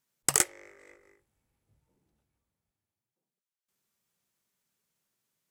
Recorded knifes blades sound.